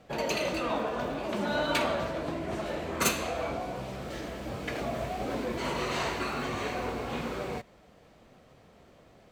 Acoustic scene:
restaurant